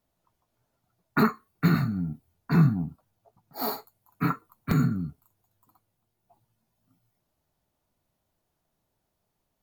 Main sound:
throat clearing